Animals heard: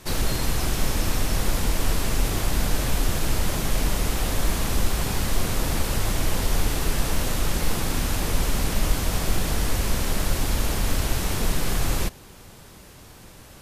Winter Wren